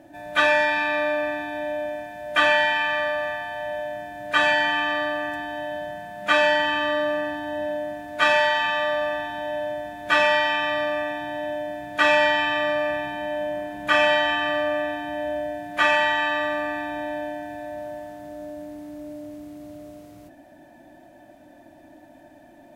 Church bell at midnight
Recorded in Reinbek, a small town next to Hamburg. Before and after the bell i left some atmo.
Recorded with a Zoom H2n. M/S.
Church, bell